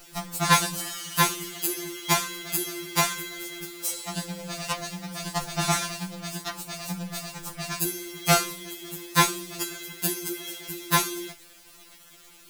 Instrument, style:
drum kit, rock